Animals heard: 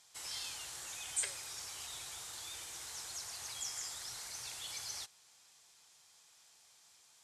Common Yellowthroat, Gray Catbird, unidentified bird